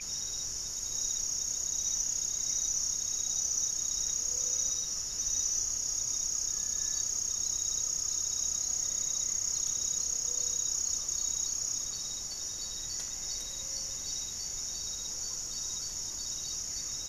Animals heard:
Cinereous Tinamou, Gray-fronted Dove, Great Antshrike, Hauxwell's Thrush, Plumbeous Antbird, unidentified bird